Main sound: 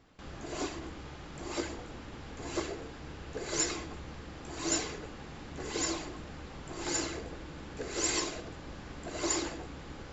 slide rail